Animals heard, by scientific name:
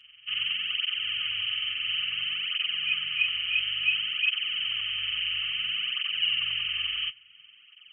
Isophya rhodopensis